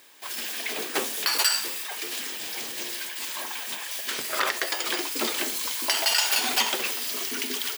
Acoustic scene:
kitchen